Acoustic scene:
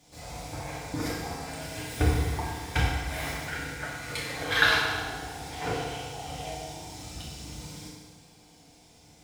park